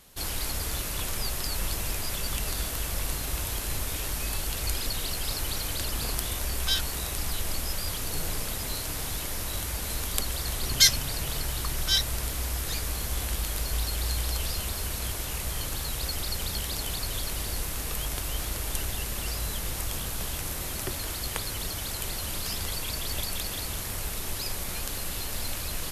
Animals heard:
Eurasian Skylark, Hawaii Amakihi